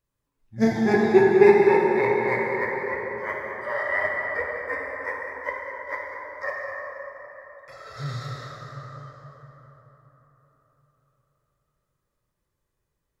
low laugh reverbed
low male laugh (with little reverb)
reverbed, low-laugh